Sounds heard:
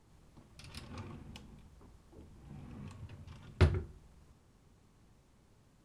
drawer open or close, domestic sounds and home sounds